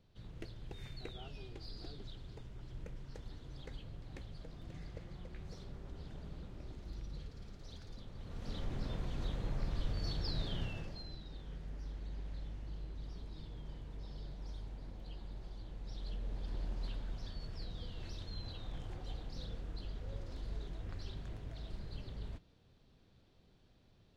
Maria Elena plaza at noon
Ambient recording in the central plaza of Maria Elena, Antofagasta, Chile. Lots of birds chirping, some traffic in the background, some locals talking.
Recorded on a MixPre6 with LOM Uši Pro microphones.
traffic, chirping, cars, trucks, birds, ambience, people